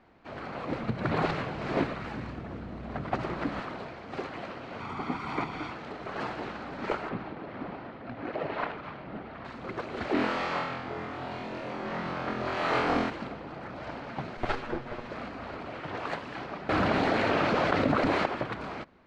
Ocean waves hitting bow of moving boat.
Ocean water splashing against the bow of a slow moving boat on the open ocean in the Pacific Ocean near San Francisco.
boat, ocean, splashing, water-splashing